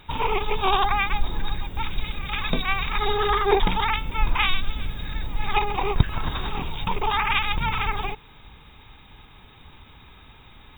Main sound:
mosquito